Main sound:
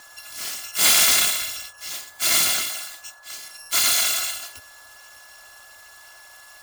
sigh